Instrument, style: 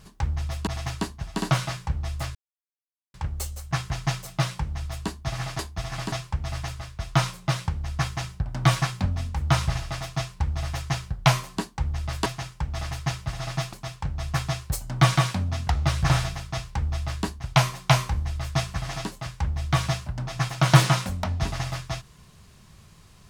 drum kit, latin